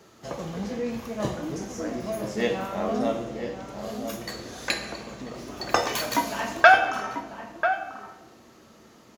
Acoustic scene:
crowded indoor